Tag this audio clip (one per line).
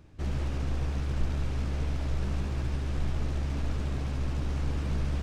blowing
wind
fan